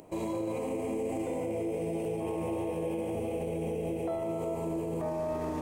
Orchestra Music
Track: 59/100
Genre: Epic orchestra
My random left over orchestra